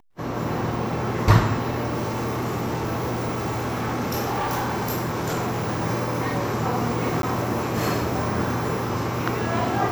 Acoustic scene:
cafe